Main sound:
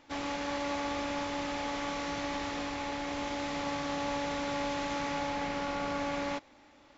fan